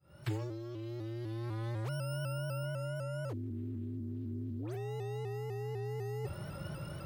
DootDaDoot transformation
ASPMA, experimental, frequency-scaling, frequency-stretching, transformation